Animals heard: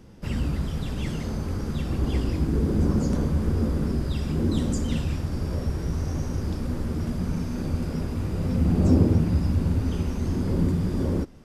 Boat-billed Flycatcher